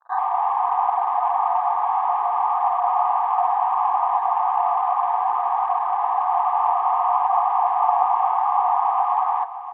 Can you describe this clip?
dark ambient high pitch tone scifi
pitch, scifi, processed